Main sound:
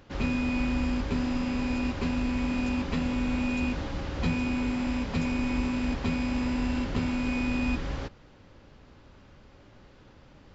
slide rail